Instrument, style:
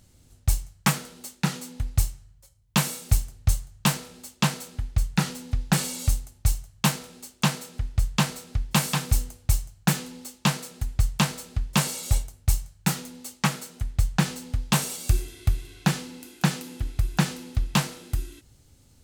drum kit, funk